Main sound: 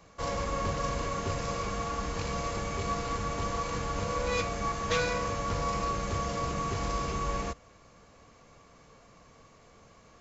slide rail